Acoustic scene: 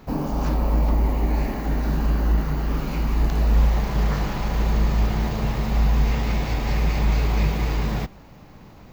street